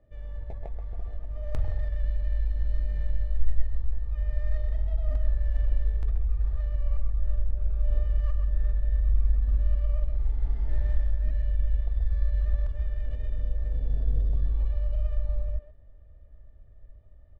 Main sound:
mosquito